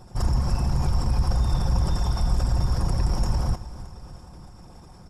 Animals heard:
American Crow, Blue Jay